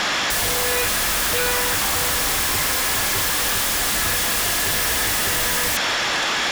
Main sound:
slide rail